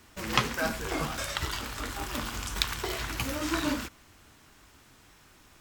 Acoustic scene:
restaurant